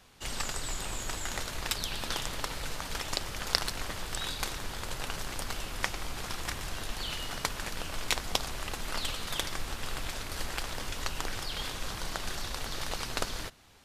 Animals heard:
Black-and-white Warbler, Blue-headed Vireo